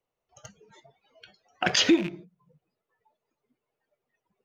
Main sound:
sneeze